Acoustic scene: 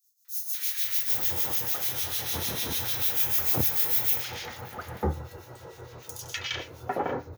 restroom